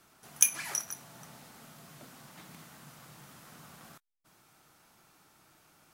MySounds GWAEtoy Recording
field, TCR, recording